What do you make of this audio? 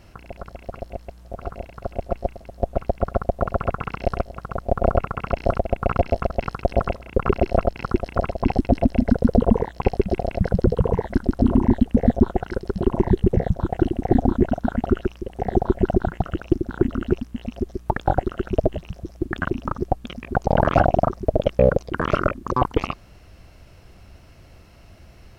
Playing some crazy sounds from a Nord Modular through some pitch shifters. The noise is created with a sample and hold unit running at audio frequencies.
sound-design, squelch, dribble